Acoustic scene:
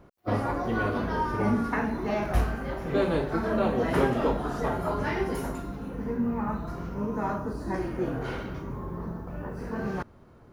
restaurant